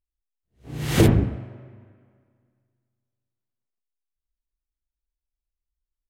SFX Thrilling Build-Up and Hit 2 (Made at Paradise AIR)
I recorded a lot of sounds in the area, and edited them into a series of thrilling sound effects.
build-up, thrilling, tense, climatic, cinema, tension, SFX, thrill, dramatic, cinematic, futuristic, action, rising, crescendo, increasing, movie, hollywood, approaching, thriller, suspense, drama, climax, intense, threatening, appearing, fear, filmic, film